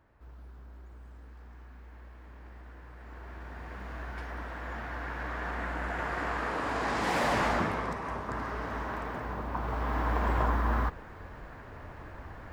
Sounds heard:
car passing by, car, motor vehicle (road), vehicle